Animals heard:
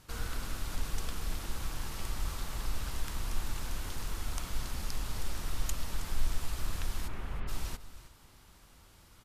American Crow